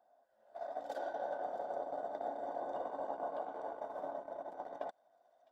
My peers and I recorded this in the Learning Audio Booth. We used a plastic hamster wheel and spun it into the mic. We edited the recording separately and mine came out eerie and atmospheric.